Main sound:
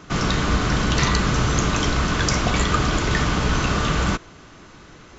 pump